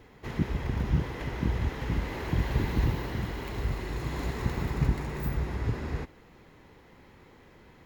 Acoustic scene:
street